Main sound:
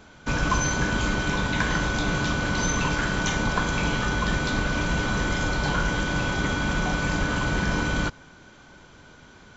pump